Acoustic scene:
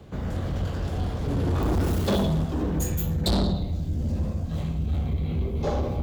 elevator